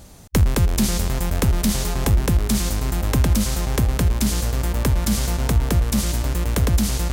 90's Game Loop
Clean sounding retro loop. Created within Logic Pro X.
arp, synthesizer, music, beat, rhythmic, F, drums, loops, pad, key-of-F, synth, heavy, electronic, retro, loop, clean